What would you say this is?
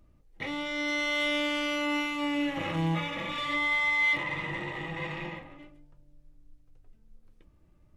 Part of the Good-sounds dataset of monophonic instrumental sounds.
instrument::cello
note::D
octave::4
midi note::50
good-sounds-id::4529
Intentionally played as an example of bad-richness